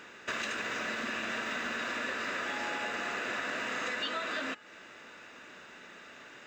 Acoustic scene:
bus